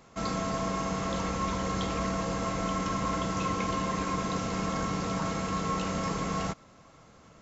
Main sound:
pump